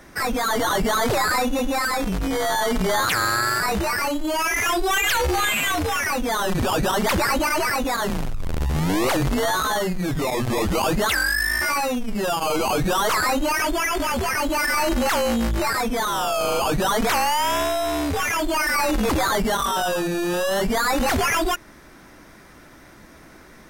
Chaos Generator Talk
"Talking" sounds created with chaos generators in Super Collider programming language.
language, robot, generator, life, alien, super, synthesized, robotic, vocoder, chaotic, chaos, collider, computerised, synthetic, talking, synthesised